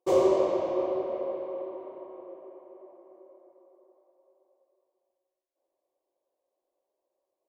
Moaning of the Dead, A
I took one of my recordings of a small drone, threw it into Kontakt, played several slower samples of it and added a bunch of wet reverb. The result comes straight from Hell, enjoy.
An example of how you might credit is by putting this in the description/credits:
The sound was recorded using a "H1 Zoom recorder" on 5th December 2017, also with Kontakt and Cubase.
souls, soul, moaning, moan, groan, ghostly, haunted, dead, creepy, horror, hell, scary, drone